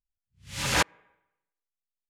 woosh fx 1
woosh sfx sound, usefull for video transition. from several sample that i processed in ableton live.
there is a short reversed sound with some reverb
transition, sfx, noise, fx, sound, reverb, reverse, white, short, woosh, video, effect, woush